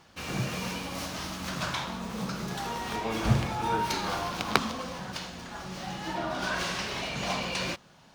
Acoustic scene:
crowded indoor